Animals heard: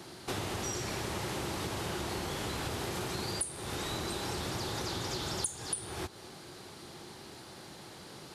Eastern Wood-Pewee, Ovenbird